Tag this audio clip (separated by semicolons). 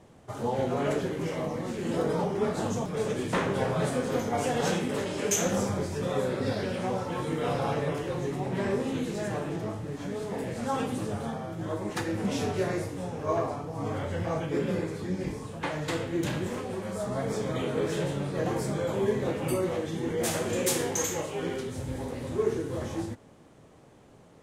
cafe; coins; field-recording; cup; voices; village; coffee; talking; market; francais; speak; people; bar; french